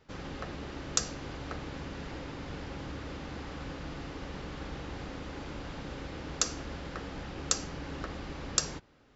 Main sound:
valve